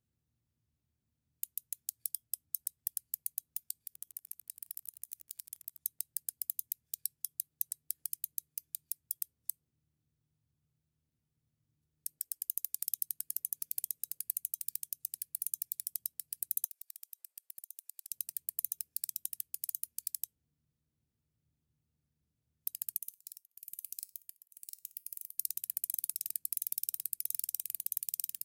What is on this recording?
machine sound 1 01
A recording of an electric razor my friend and I made for an audio post project